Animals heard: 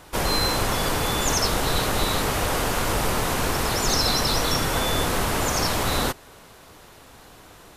MacGillivray's Warbler, Mountain Chickadee